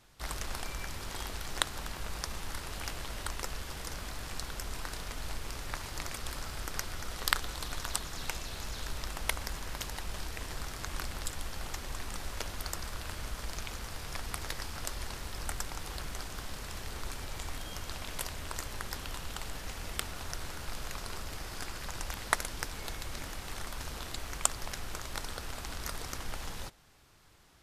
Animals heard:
Hermit Thrush, Ovenbird